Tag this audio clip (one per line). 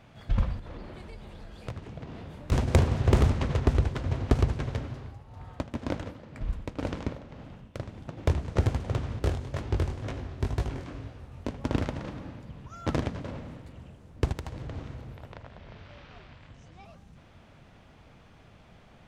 slapback
fireworks
Canada
Montreal
reflection
echo
big